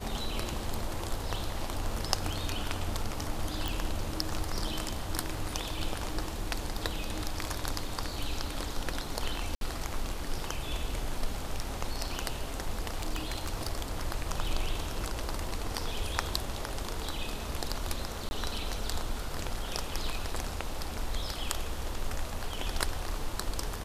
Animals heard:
Ovenbird, Red-eyed Vireo